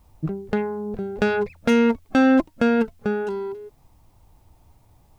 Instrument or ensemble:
acoustic guitar